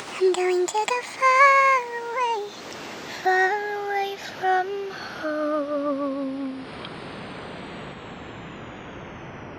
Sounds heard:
female singing, singing, human voice